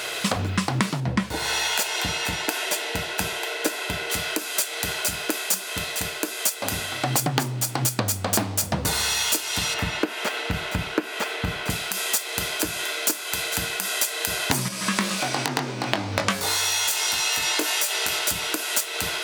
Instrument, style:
drum kit, latin